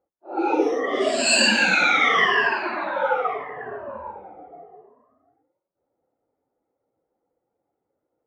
CP Power Down02 light
Powering down your futuristic vehicle... or robot? I dunno. This one has less low freq. than the others.
Down, sci-fi, MOTOR